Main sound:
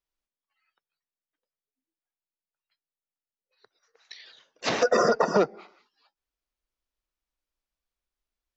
cough